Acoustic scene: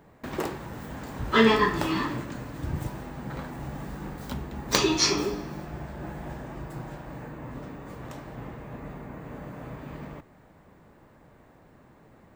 elevator